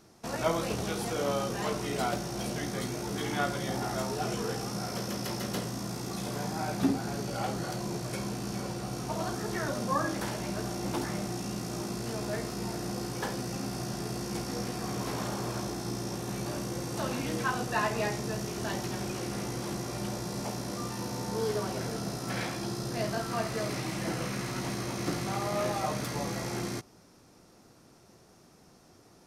Restaurant Crowd and Buzz
recorded on a Sony PCM D50
xy pattern
Buzz, Crowd